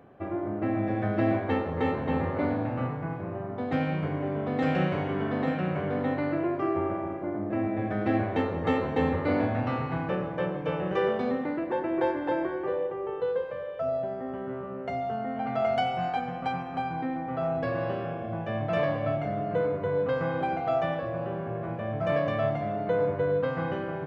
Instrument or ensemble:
solo piano